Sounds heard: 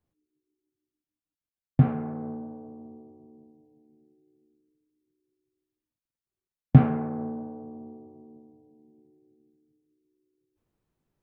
drum, percussion, musical instrument, music